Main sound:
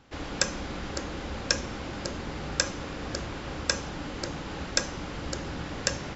valve